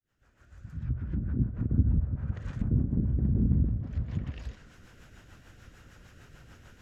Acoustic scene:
residential area